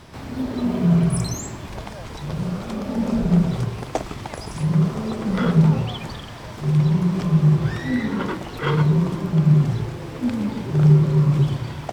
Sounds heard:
bird, wild animals, animal